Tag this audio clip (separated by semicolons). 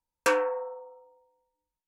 velocity; drum; 1-shot; multisample; tom